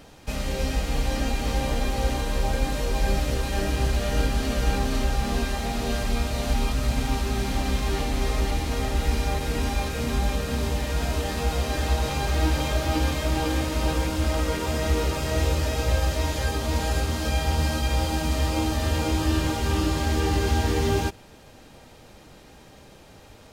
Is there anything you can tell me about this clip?
Diamond-Scape
This was meant to be a part of a track I was working on, but ended up getting caught up in something else. So, I decided to give this away to those of you who may have use for it. The most important effect used to make this was Absynth 5's Atherizer.
Background, Ambient, Soft, Sound-effect, Synth, Digital, Atherizer, Musical, Soundcsape, Minimal, Film, Atmospheric